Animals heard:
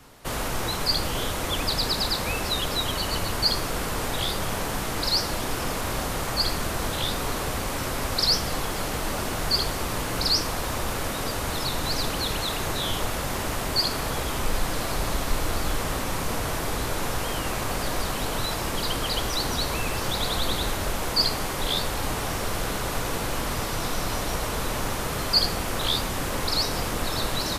Dusky Flycatcher, Fox Sparrow